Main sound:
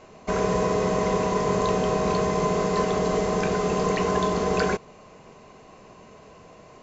pump